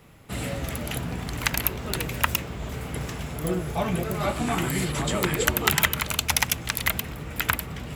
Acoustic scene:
crowded indoor